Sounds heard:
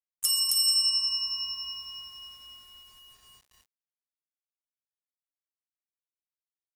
bell